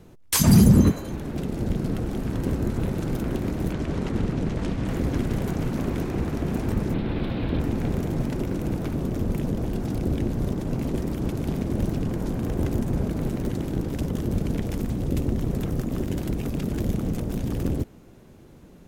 A recording of a Molotov cocktail used in anger.
whoomph, gasoline, fuel, molotov-cocktail, bottle, petrol, incendiary-device, improvised-incendiary-device, request, incendiary